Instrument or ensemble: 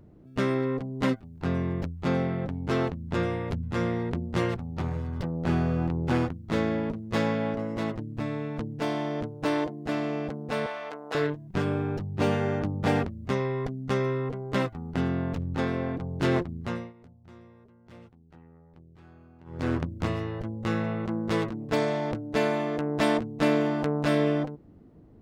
acoustic guitar